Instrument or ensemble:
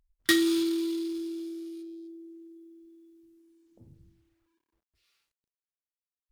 mbira dzavadzimu nyamaropa